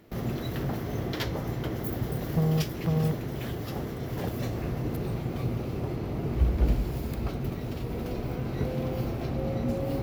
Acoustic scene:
subway